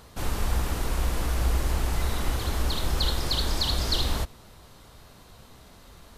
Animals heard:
Ovenbird